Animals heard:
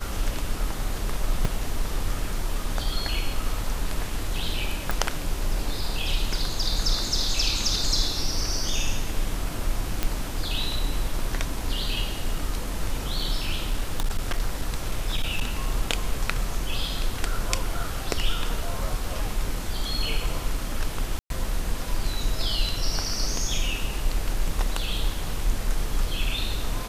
American Crow, Black-throated Blue Warbler, Ovenbird, Red-eyed Vireo